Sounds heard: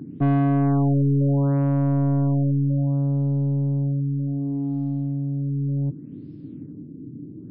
bass guitar, guitar, plucked string instrument, musical instrument, music